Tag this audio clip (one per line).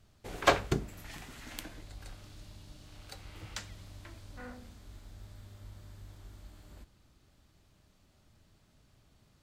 slam
doors
shut
open
closing
door
opening
close
train